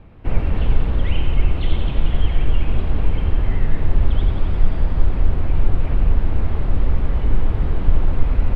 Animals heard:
American Robin